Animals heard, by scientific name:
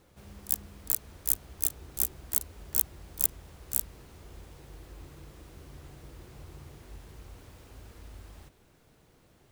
Dociostaurus jagoi